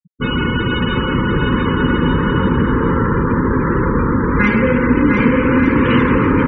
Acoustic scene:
subway station